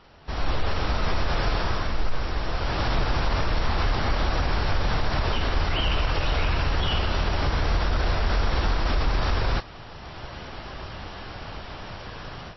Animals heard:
Scarlet Tanager